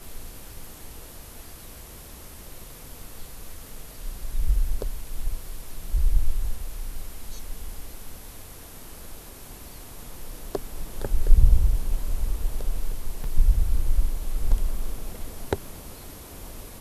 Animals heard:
Hawaii Amakihi